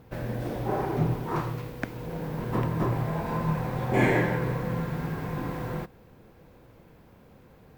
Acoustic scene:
elevator